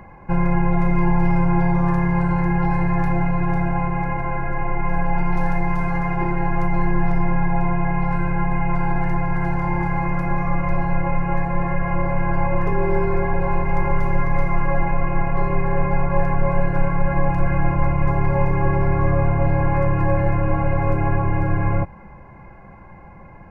Revelation and Awe
I was trying to make some floaty meditation type music like people use for hypnotherapy and yoga and stuff but accidentally made something fractionally too menacing. To me it sounds like something you might have in the background of a scene where viewer is contemplating an unexpected cosmic vastness or an ancient alien artefact or something otherwise mindblowing but also potentially existentially threatening.
horror, space, galaxy, film, cosmic, exegetical, interstellar, interstitial, cinema, cinematic, atmosphere